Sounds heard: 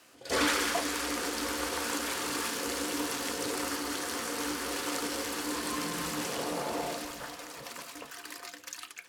toilet flush, domestic sounds and home sounds